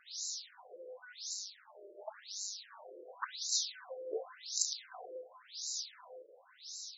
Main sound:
mosquito